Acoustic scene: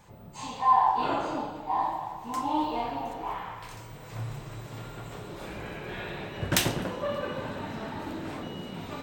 elevator